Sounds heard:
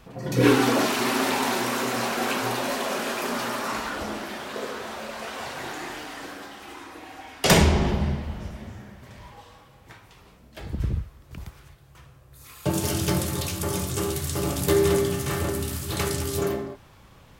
door open close, running water, toilet flushing